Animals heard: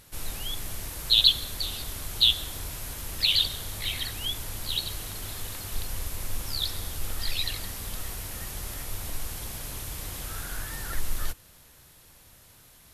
Erckel's Francolin, Eurasian Skylark, House Finch